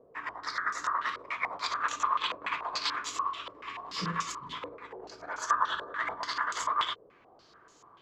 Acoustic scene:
restroom